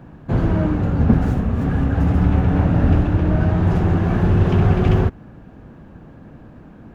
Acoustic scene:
bus